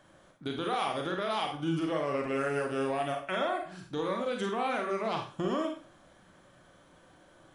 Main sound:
laughter